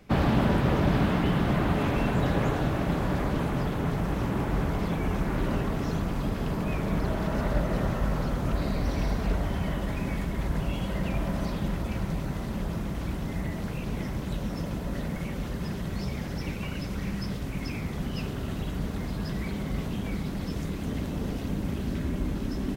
Balkon [audio test] at Behringersdorf 1970-01-01-12-00-00
wasser, balkon, sommer, behringersdorf
balkon, behringersdorf, wssser